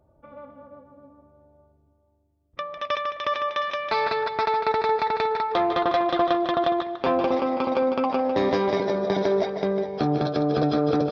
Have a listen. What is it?
Clean type of heavy reverb sound. The notes start off fast and almost surf rock like then in the middle just a bunch of random bendy/vibrato/tremolo noise which would probably work for some background noise. Chop this one up to your hearts desire.